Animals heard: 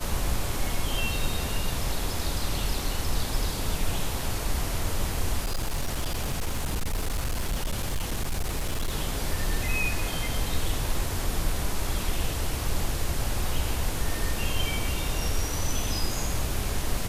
Black-throated Green Warbler, Hermit Thrush, Ovenbird, Red-eyed Vireo